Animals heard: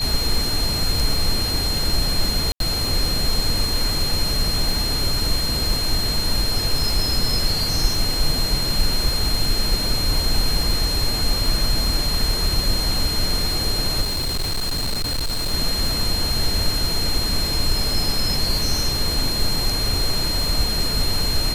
Black-throated Green Warbler